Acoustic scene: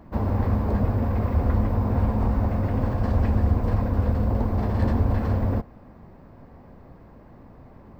bus